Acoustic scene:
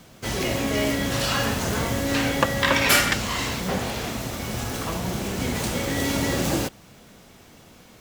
restaurant